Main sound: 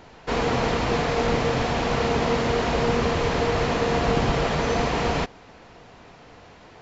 fan